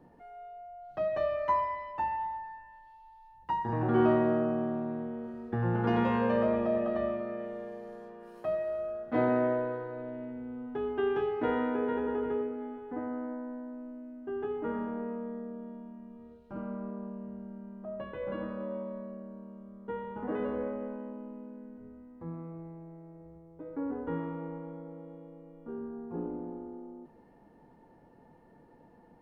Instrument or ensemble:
solo piano